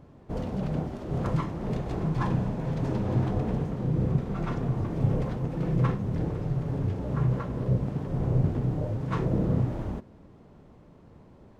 Machine Steampunk Factory
Atmosphere, Movie, Artificial, Cinematic, Wind, Ambiance, Fiction, Unusual, Synthetic, Industrial, Science, Sci-Fi, Ambience, Ambient, Mechanical, Film, Noise, Weird, Strange, Steampunk, Crazy, Alien, Factory, machine, Machinery, Trains